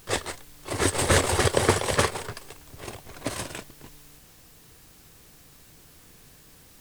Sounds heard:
cutlery and silverware, domestic sounds and home sounds